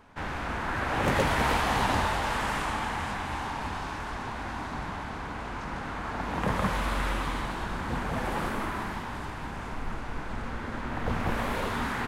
0300 Mapo bridge
Traffic in Mapo bridge.
20120616
field-recording, korea, seoul, traffic